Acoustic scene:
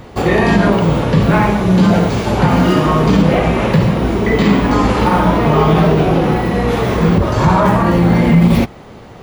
cafe